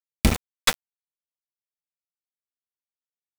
Door Opening
open, doors, wooden, opening, door